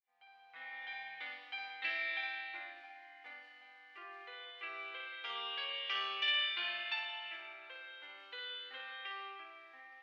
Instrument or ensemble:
solo piano